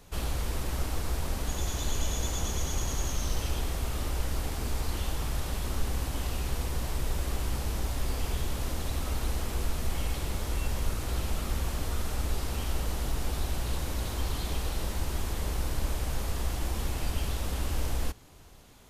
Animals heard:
Downy Woodpecker, Hermit Thrush, Red-eyed Vireo